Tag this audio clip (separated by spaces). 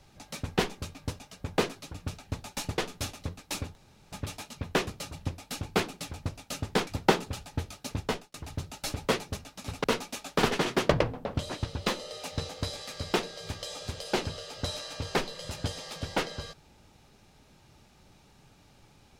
ace bournemouth download drum free funk jazz london manikin producer robot samples shark space time